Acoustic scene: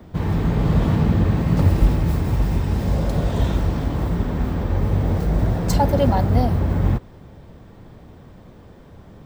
car